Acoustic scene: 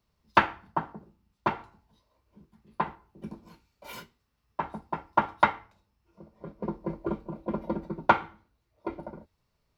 kitchen